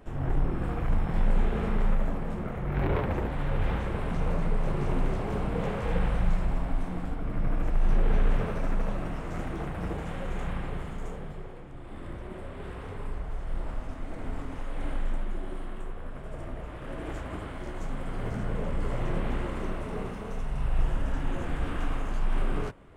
09 - FINAL combo (06, 07, 08)
8th step of sound design in Ableton. It's the three previous samples recorded together
sfx, strange, sound-design, weird, freaky, sounddesign